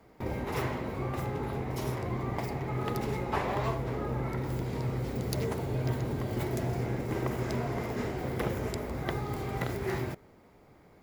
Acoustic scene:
crowded indoor